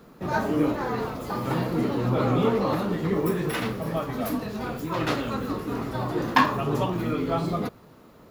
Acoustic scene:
restaurant